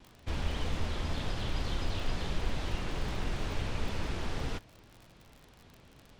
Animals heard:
Ovenbird, Red-eyed Vireo